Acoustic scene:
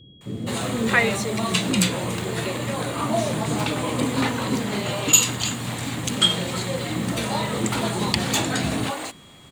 crowded indoor